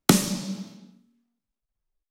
Snare Of God Wet 026
realistic, drumset, set, drum, kit